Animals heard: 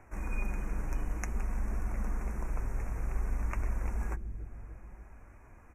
Hermit Thrush